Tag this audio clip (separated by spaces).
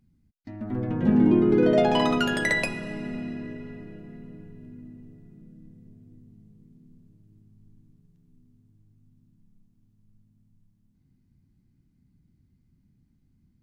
Glissando Up Beginning Dream Harp